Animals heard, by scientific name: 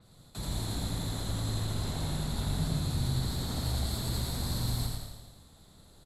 Neocicada hieroglyphica